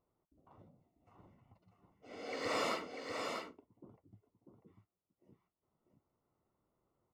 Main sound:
sniff